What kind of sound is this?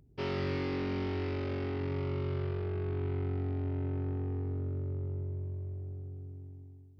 F#2 Power Chord Open
Electric-Guitar, Distortion, Melodic